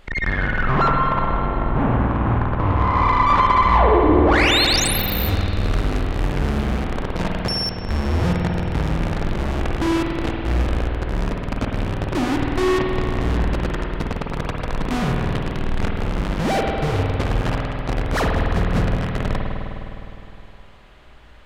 MS10-wild
MS10 and MS04 random tweaking.
analog, Korg, MS04, MS10, synthesizer